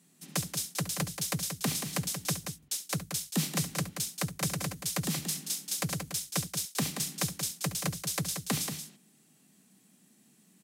This beat loop was designed to work together with the others in this pack at 140 bpm. 1 beat loop and 2 synth loops. Give them a try if you are experimenting with sampling, or use them in a track.